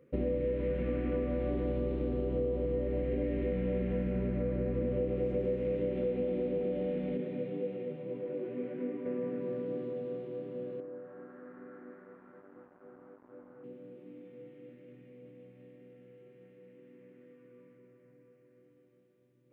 An ambient chord that is long and slowly evolving.
ambient, chord, breathe, tone, synth, sound-design